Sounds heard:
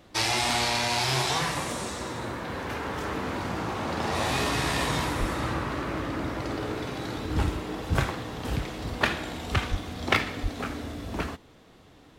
footsteps